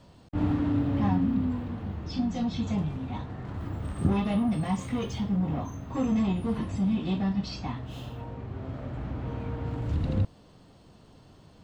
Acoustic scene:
bus